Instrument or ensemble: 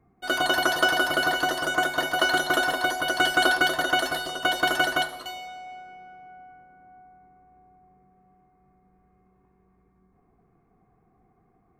dan tranh